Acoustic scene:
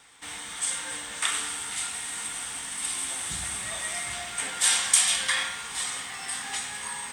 cafe